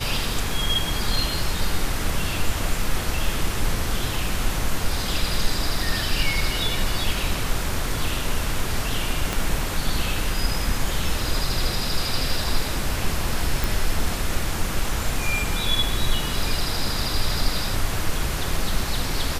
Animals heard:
Blackburnian Warbler, Dark-eyed Junco, Hermit Thrush, Ovenbird, Red-eyed Vireo